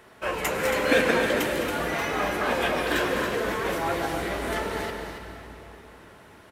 Background Noises - This is the sound of background noise in a restaurant.